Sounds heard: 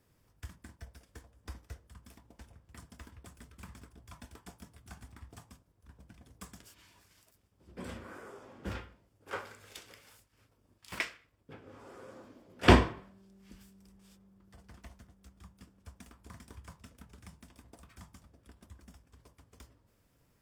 keyboard typing, wardrobe drawer open close